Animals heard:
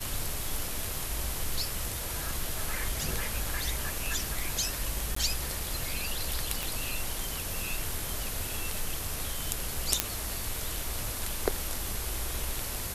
Erckel's Francolin, Hawaii Amakihi, House Finch, Red-billed Leiothrix